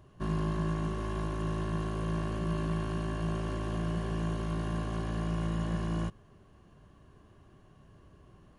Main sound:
ship or boat